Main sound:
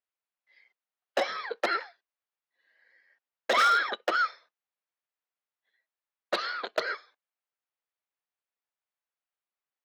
cough